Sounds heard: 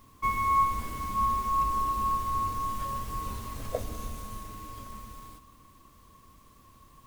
piano, keyboard (musical), musical instrument, music